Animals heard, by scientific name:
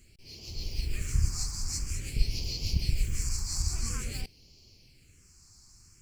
Cicada orni